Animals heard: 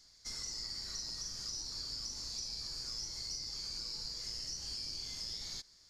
Black-faced Antthrush, Dusky-throated Antshrike, Gray Antbird, Hauxwell's Thrush, Long-winged Antwren, Thrush-like Wren